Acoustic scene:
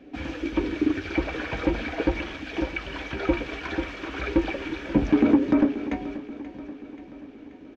kitchen